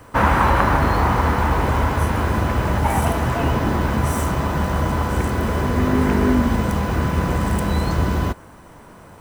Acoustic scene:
street